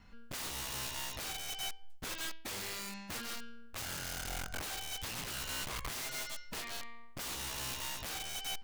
-140 Dried Fungas bass loop dry
futuristic wasteland instrument
bass, distorted, dusty, hard, melody, phase, progression, radiated, western